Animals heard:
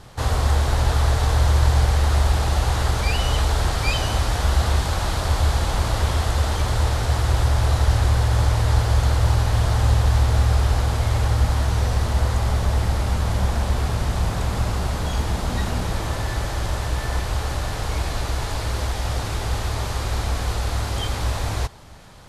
Blue Jay